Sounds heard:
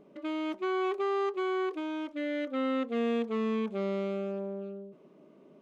wind instrument and woodwind instrument, musical instrument, music